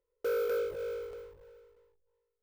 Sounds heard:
alarm